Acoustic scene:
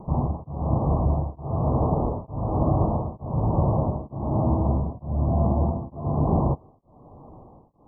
residential area